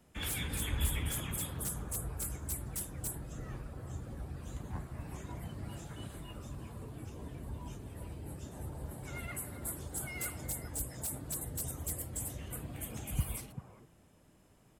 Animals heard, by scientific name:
Yoyetta celis